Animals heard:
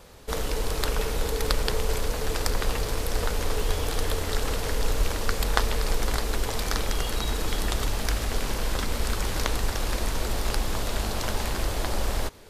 Hermit Thrush